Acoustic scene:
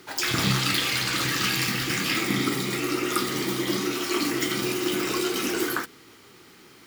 restroom